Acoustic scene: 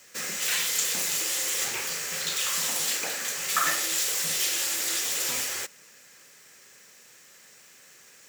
restroom